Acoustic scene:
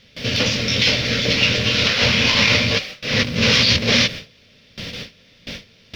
restroom